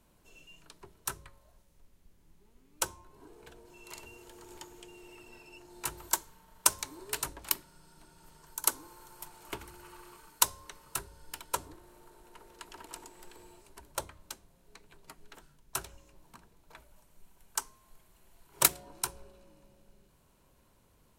Inserting a VHS cassette into a Philips VR6585 VCR. Recorded with a Zoom H5 and a XYH-5 stereo mic.